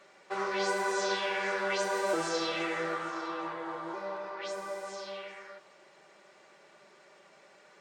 1.This sample is part of the "Padrones" sample pack. 2 minutes of pure ambient droning soundscape. Sweeping atmosphere, again very ambient.